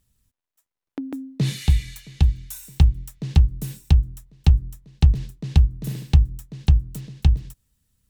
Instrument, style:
drum kit, afrocuban